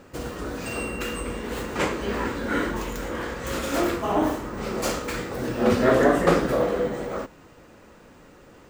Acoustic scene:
cafe